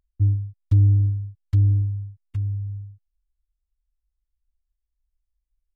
hi tom
sound created from a virtual 808 with lots of filters and compression